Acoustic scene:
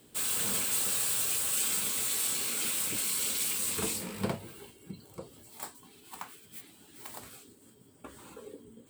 kitchen